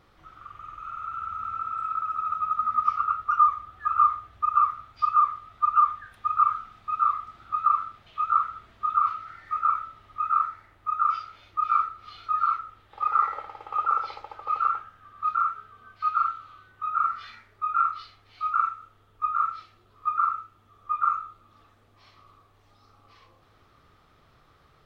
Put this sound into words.
sound of birds in my backyard